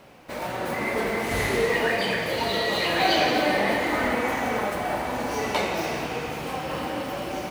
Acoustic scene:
subway station